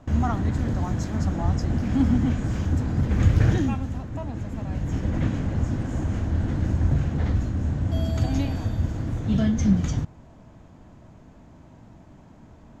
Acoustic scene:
bus